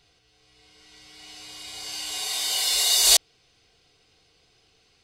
Rpeople RevCrash2
Reversed Crash 2
cymbal, reversed-crash, rpeople